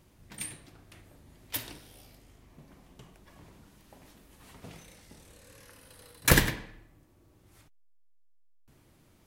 DOOR OPEN CLOSE METAL-003
Door Open Close
Close, Door